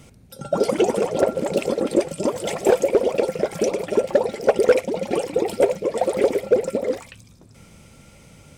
blowing bubbles in a bottle